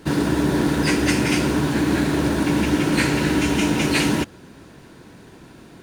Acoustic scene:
park